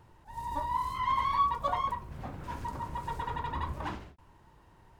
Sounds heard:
chicken and rooster, fowl, livestock and farm animals and working animals, animal